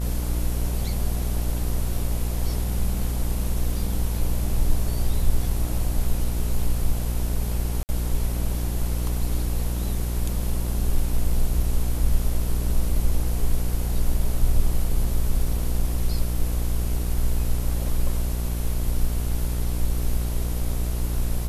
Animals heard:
Hawaii Amakihi